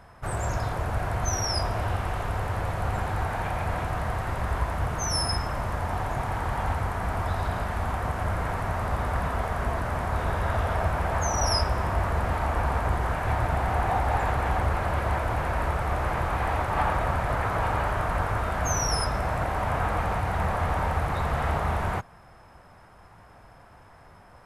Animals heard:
Black-capped Chickadee, Red-winged Blackbird